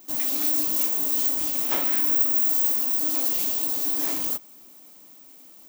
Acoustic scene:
restroom